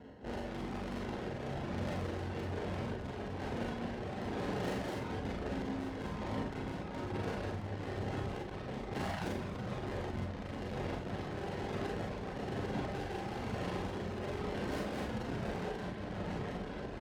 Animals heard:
Orange-billed Nightingale-Thrush